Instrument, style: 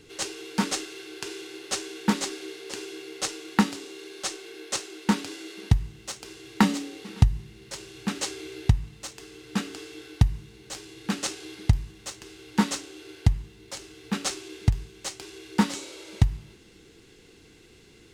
drum kit, jazz